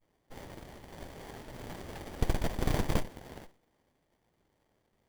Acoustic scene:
kitchen